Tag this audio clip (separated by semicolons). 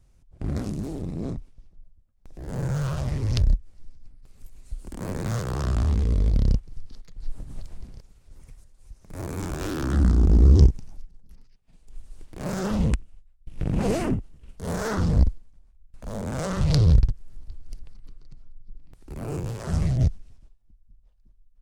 close-up; Foley; onesoundperday2018; zipper